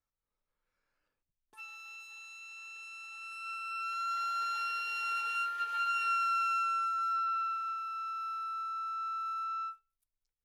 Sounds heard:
wind instrument and woodwind instrument, musical instrument, music